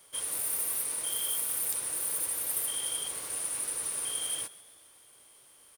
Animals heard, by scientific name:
Pholidoptera stankoi